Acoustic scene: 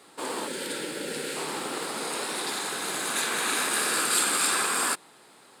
residential area